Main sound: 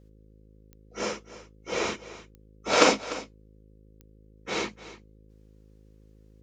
sniff